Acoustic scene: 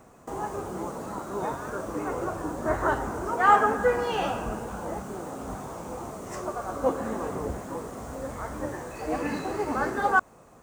park